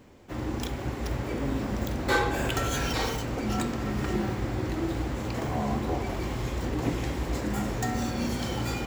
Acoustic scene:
restaurant